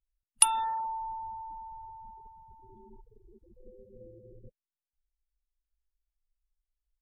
A vintage carillon sample played with a manual lever.
metallic, steel, carillon, sad, sample, baby, mechanic, horror, iron, vintage, high